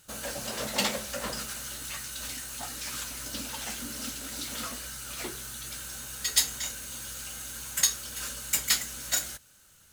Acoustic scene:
kitchen